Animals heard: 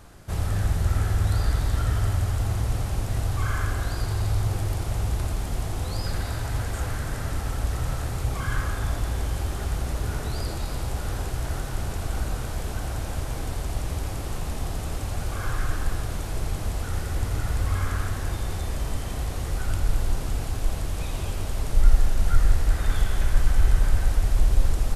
American Crow, Eastern Phoebe, Red-bellied Woodpecker, unidentified bird